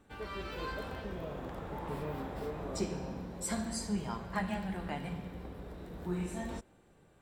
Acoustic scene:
subway station